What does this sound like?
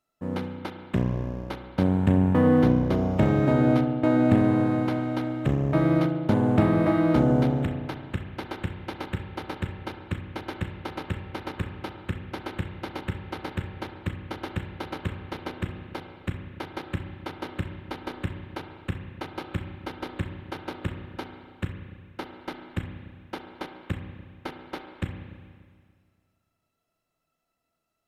The accompaniment section from a cheap kids keyboard - the description doesn't really match the sound.
The accompaniment plays at three tempos followed by percussion only version of the same.
lo-fi, cheesy, accompaniment, disco, casiotone, auto-play, kitsch, fun, electronic